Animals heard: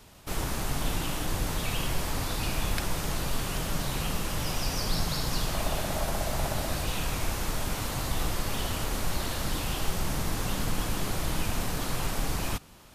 Chestnut-sided Warbler, Red-eyed Vireo